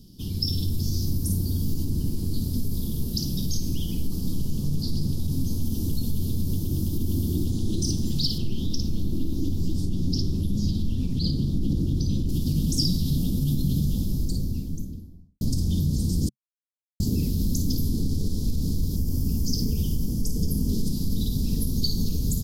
small passbys then bird ambience
Birds with announcer in background, a couple single pass-bys, more distant group passes by behind the microphones, machine noise in background.
Part of a series of recordings made at 'The Driveway' in Austin Texas, an auto racing track. Every Thursday evening the track is taken over by road bikers for the 'Thursday Night Crit'.
ambience, announcer, bicycle, birds, field-recording, human, nature